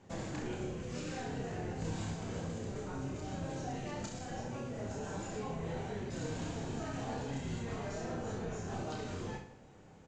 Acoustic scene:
cafe